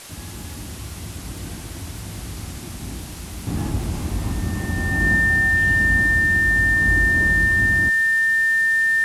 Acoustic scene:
subway